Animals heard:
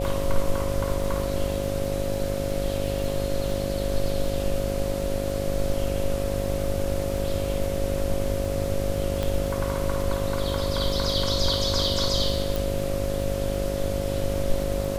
Ovenbird, Red-eyed Vireo, Yellow-bellied Sapsucker